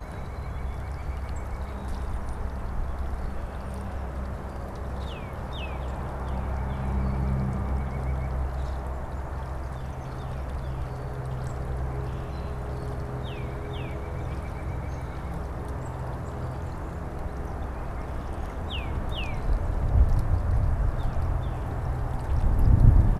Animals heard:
Tufted Titmouse, White-breasted Nuthatch